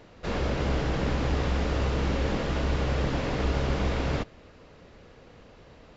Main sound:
fan